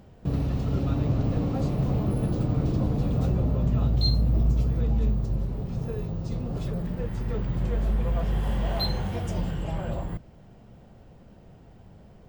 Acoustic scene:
bus